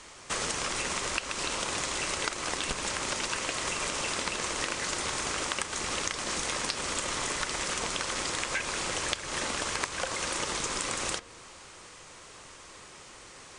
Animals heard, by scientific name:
Boana bischoffi